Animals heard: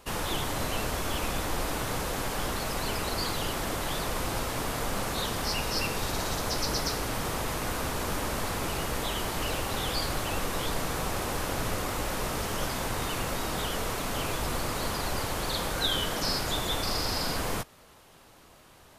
Dusky Flycatcher, Fox Sparrow, MacGillivray's Warbler, Western Tanager